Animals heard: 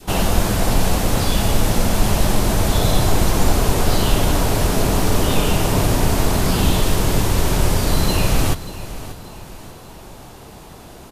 Broad-winged Hawk, Red-eyed Vireo